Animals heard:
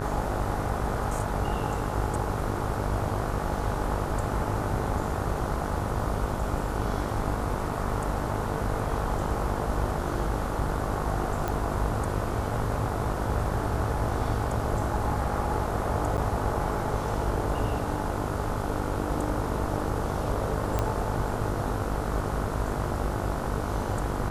unidentified bird